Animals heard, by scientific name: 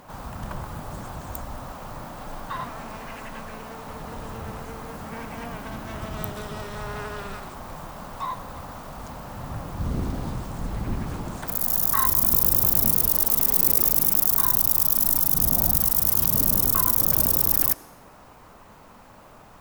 Conocephalus fuscus